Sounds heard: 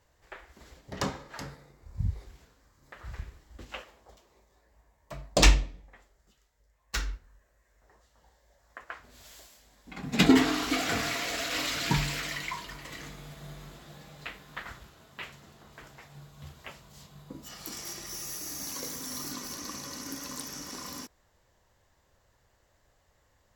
door open close, footsteps, light switch, running water, toilet flushing